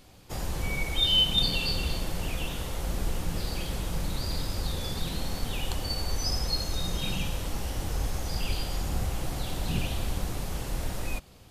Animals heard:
Black-throated Green Warbler, Eastern Wood pewee, Hermit Thrush, Red-eyed Vireo